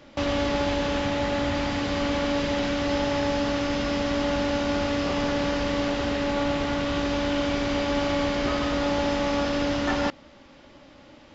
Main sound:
fan